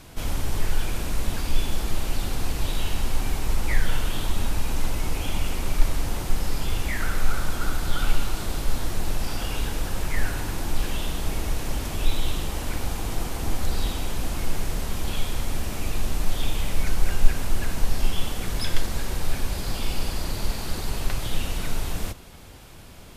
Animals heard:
American Crow, American Robin, Hairy Woodpecker, Pine Warbler, Red-eyed Vireo, Veery